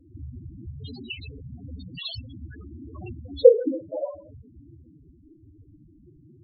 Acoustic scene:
restroom